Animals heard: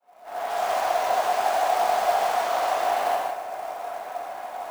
Black-and-white Warbler